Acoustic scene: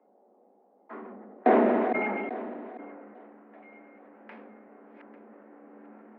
kitchen